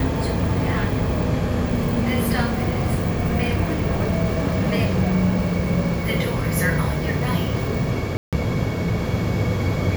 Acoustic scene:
subway